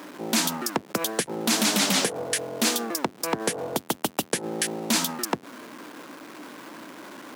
Piano drum glitchy hop loop
scratchy catchy piano drum hop loop
transition, loop, drym, scratch, glitch, piano